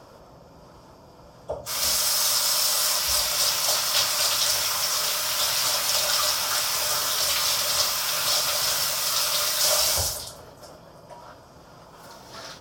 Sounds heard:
running water